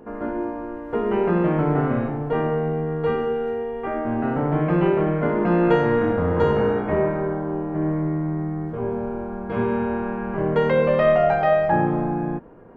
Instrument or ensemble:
solo piano